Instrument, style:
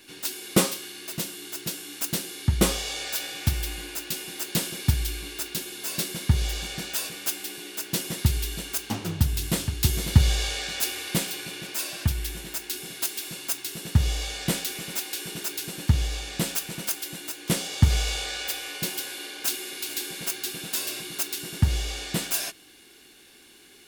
drum kit, jazz